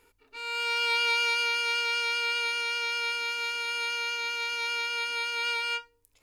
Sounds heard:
bowed string instrument, musical instrument, music